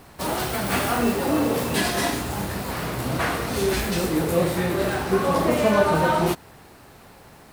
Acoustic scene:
crowded indoor